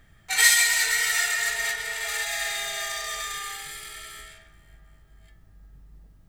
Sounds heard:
screech